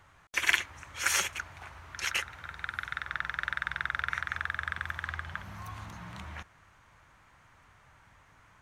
Mouth Noises
sucking, wet